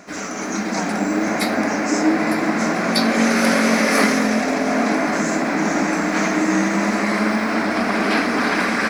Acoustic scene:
bus